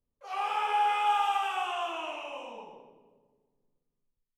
Male screaming an angry "oooh!" in a reverberant hall.
Recorded with:
Zoom H4n